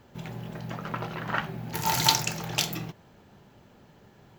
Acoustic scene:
restroom